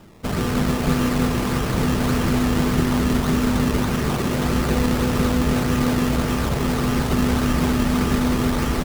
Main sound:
slide rail